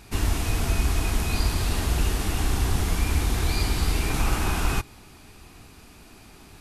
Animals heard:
Yellow-bellied Sapsucker